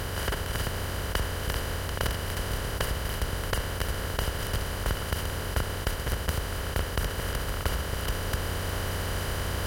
Glass Squeak!
Sliding my hands across a glass jar to make faint squeaking glass sounds. Recorded using an AKG Perception 120 in my home studio.
glass, slip